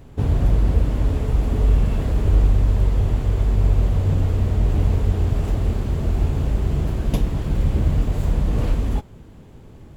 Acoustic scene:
bus